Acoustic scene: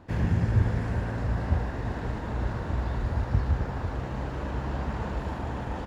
street